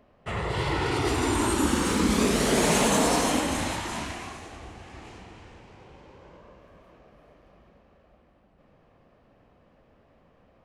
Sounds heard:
aircraft, vehicle